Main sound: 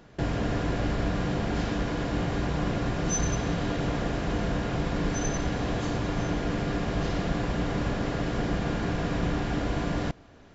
fan